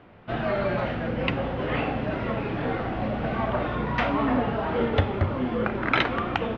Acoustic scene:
restaurant